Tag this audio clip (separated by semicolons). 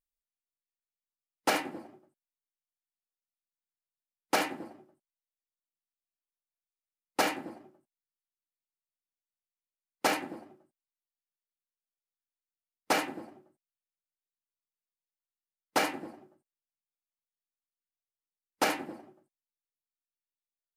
Table; Sydney; Slam; Ringtone; City; 21; Salute; Australian-Government